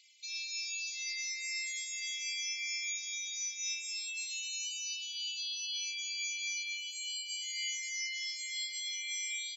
glass chimes loop
Loopable piece of bowed glass sounds pitched C D E F# G# A# (6-TET scale).
chimes, bowed-glass, magic, fairy, singing-glass, loop, dream